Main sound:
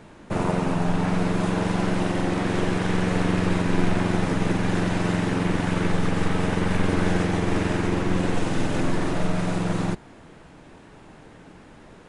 lawn mower